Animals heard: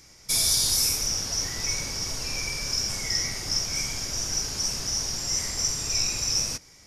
Hauxwell's Thrush, unidentified bird